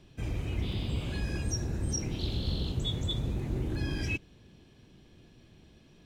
2023 Spring Birds (raw)
Recorded at the side of a lake on easter 2023. You can hear the wind rustling through the trees. Some background noises are audible, including passersby and what sounds like a camera shutter. Birds heard: Blue Jay, Red-winged Blackbird, Song Sparrow, Northern Flicker, Red-Bellied Woodpecker, Northern Cardinal, American Robin, Blue-Grey Gnatcatcher.
Primo EM172 Mic Capsules -> Zoom XYH-5 X/Y Mic Attachment Line In -> Zoom F1 Audio Recorder
ambience, ambient, atmosphere, birds, field-recording, morning, Primo-EM172, spring, wind, woodpecker, zoom-f1